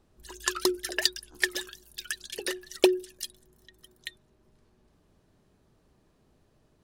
Jones Natural Sloshy
Shaking bottle full of water.
glass-bottle, toot, bottle, whistle, blow